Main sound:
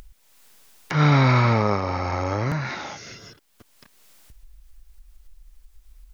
sigh